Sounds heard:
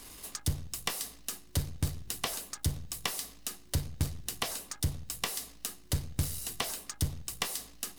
drum kit, percussion, musical instrument, music